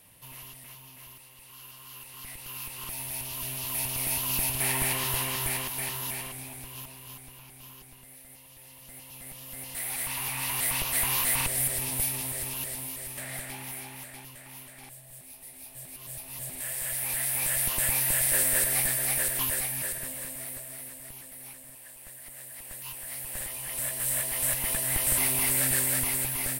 An ambient noise sound.